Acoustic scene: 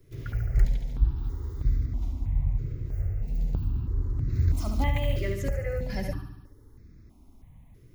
car